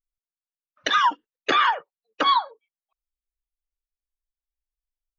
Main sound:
cough